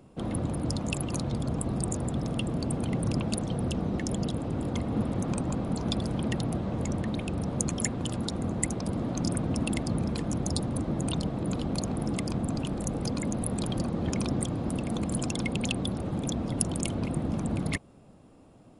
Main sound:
waves